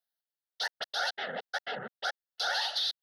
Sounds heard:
scratching (performance technique), musical instrument, music